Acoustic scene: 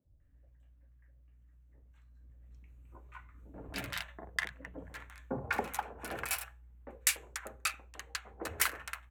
kitchen